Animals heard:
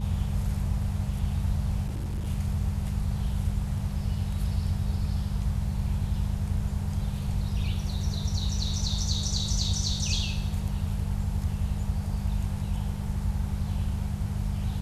Ovenbird, Red-eyed Vireo